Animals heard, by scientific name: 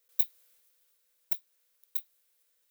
Leptophyes laticauda